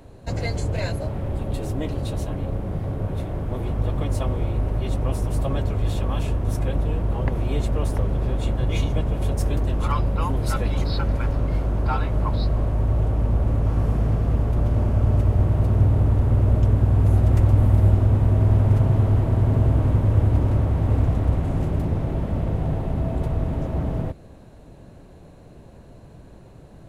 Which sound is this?
01.08.11: the second day of my research on truck drivers culture.Somewhere in Denmark. Recording made inside of the truck cab. The sound of engine, voice of two navigators. Recording is not clean up - there are some disruption (I left all disruption because of some ethnographic assumption - recorder as an interpreter).